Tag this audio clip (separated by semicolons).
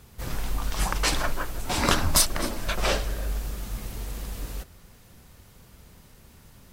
dragnoise; suck